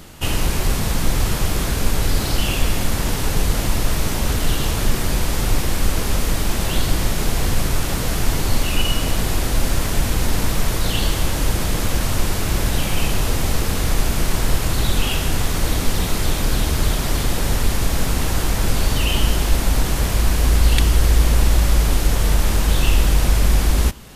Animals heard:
Ovenbird, Red-eyed Vireo